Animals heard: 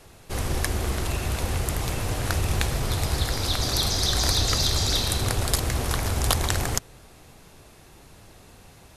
Ovenbird